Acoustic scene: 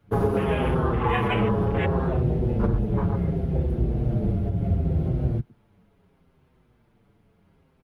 subway